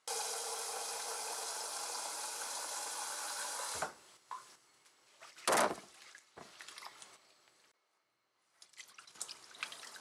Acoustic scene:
kitchen